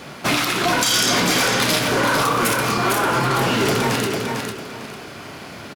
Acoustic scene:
crowded indoor